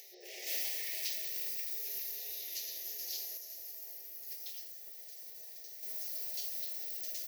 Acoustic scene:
restroom